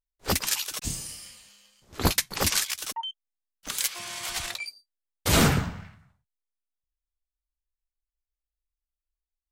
Scifi Weapon 2
army, weapon, reload, military